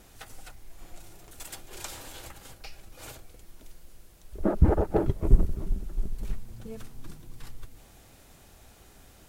Make Fire
Burn, Fire